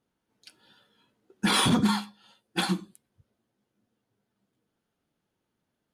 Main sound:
cough